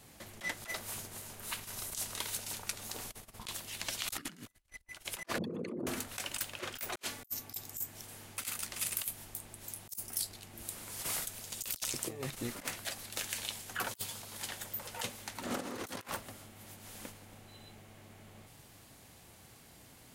atmo small market
Atmo in small market.
Recorded on ZOOM H4N
small, sound, market, asian